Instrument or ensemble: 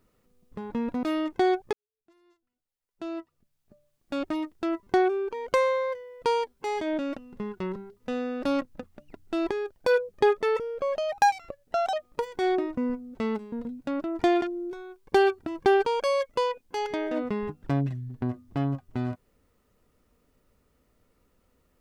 acoustic guitar